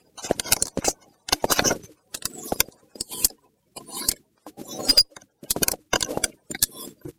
Clothes & hangers moving in a wardrobe
A sound effect of clothes being moved along the wardrobe rail
rail, clothes, clothing, hanger, wardrobe, closet